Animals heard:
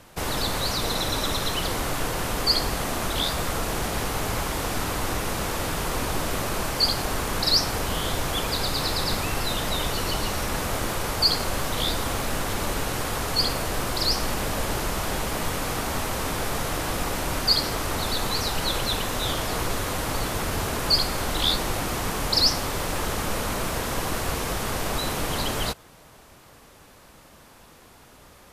Dusky Flycatcher, Fox Sparrow